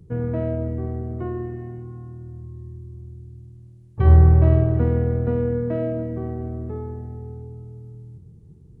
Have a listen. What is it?
mysterious piano
Piano music created for various purposes. Created with a syntheziser and recorded with MagiX studio.